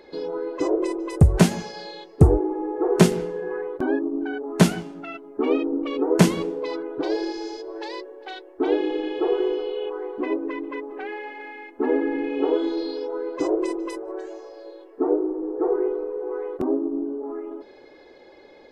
Beach drive
A layed back casual soundtrack